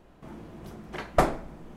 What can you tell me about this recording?
Fridge door close
close, door, fridge